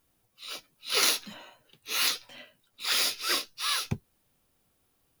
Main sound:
sniff